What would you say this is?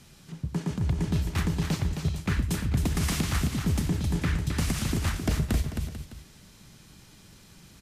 hip hop 6
sample sound loop
beat, dance, disko, Dj, hip, hop, lied, loop, rap, RB, sample, song, sound